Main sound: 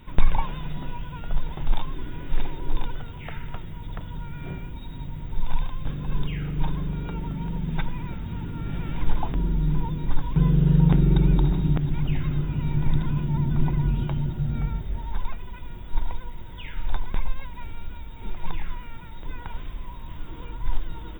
mosquito